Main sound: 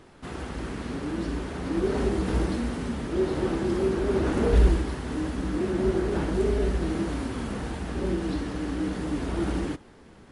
wind